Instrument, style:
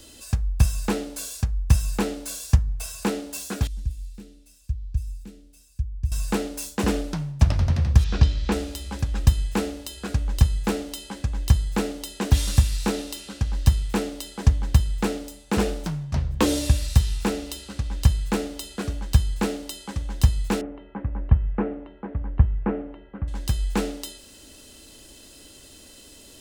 drum kit, jazz